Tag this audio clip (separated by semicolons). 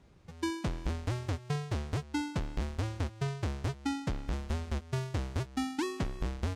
music; samples; sounds; digital; loops; 8-bit; hit